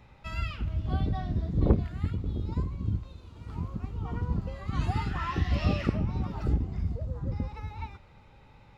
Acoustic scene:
residential area